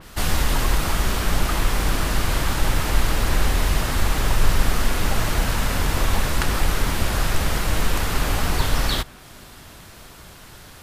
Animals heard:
Ovenbird